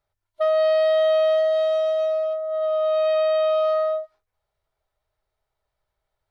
Sax Soprano - D#5 - bad-timbre
Part of the Good-sounds dataset of monophonic instrumental sounds.
instrument::sax_soprano
note::D#
octave::5
midi note::63
good-sounds-id::5756
Intentionally played as an example of bad-timbre
Dsharp5, good-sounds, multisample, neumann-U87, sax, soprano